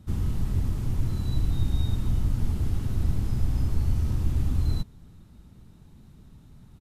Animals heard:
Black-capped Chickadee, Black-throated Green Warbler